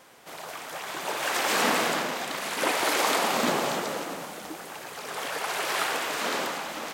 BEACH SMALL SAND
small sandy beach
atmosphere, beach, sand, sea, small